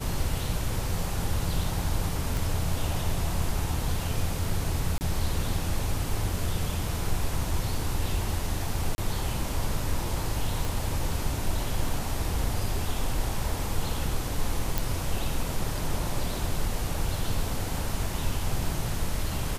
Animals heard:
Red-eyed Vireo